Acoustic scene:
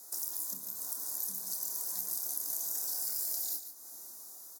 restroom